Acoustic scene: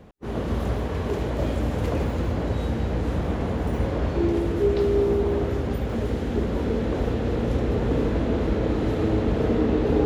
subway station